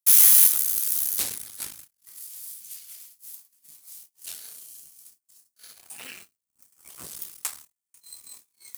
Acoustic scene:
subway